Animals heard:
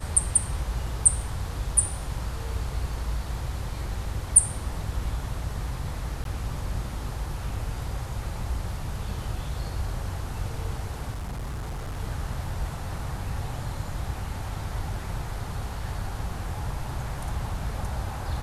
Ovenbird